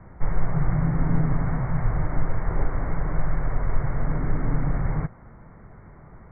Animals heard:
Eastern Wood pewee, Mourning Warbler